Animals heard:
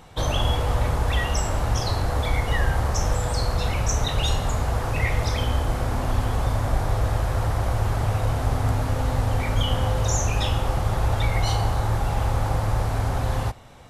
Gray Catbird